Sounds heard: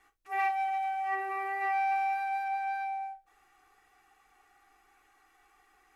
wind instrument and woodwind instrument, musical instrument, music